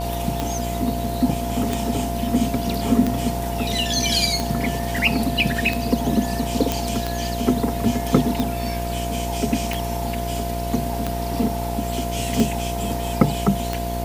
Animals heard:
Rattling Cisticola, Ring-necked Dove, White-headed Buffalo-Weaver